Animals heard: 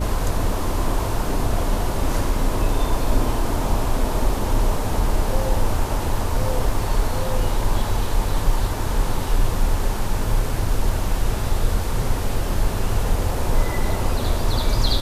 Hermit Thrush, Mourning Dove, Ovenbird